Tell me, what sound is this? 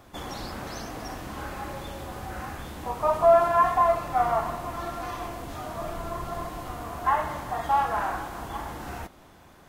Japan Kashiwa Speaker Broadcast in a Rural Town with Birds
In the town of Kashiwa I heard something broadcasted through the public outdoors speaker system.